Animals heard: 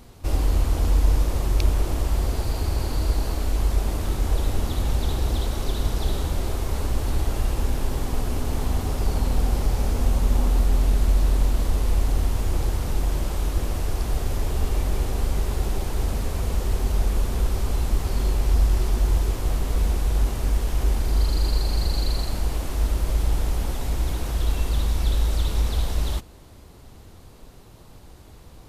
Black-throated Blue Warbler, Ovenbird, Pine Warbler